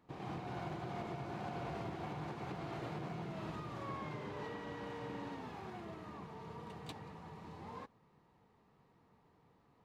Sound of tractor on landfill. Tracktor starts working using lifter. Recorded on Zoom H4n using RØDE NTG2 Microphone. No post processing.